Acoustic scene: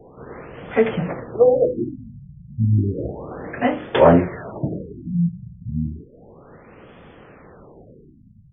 elevator